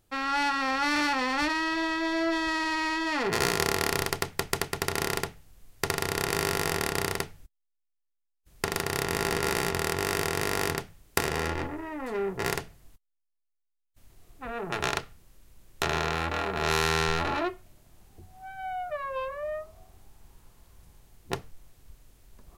squeay creaking door
close-door, field-recording, open-door